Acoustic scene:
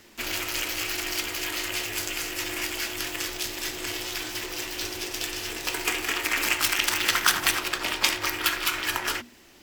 restroom